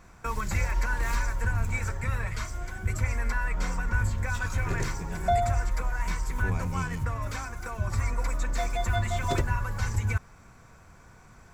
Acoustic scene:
car